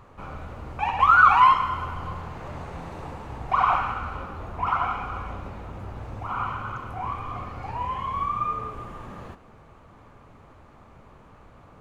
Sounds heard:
motor vehicle (road), siren, vehicle, alarm